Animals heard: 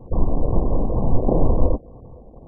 Nashville Warbler